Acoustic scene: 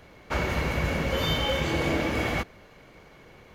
subway station